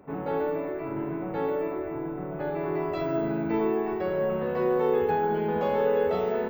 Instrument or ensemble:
solo piano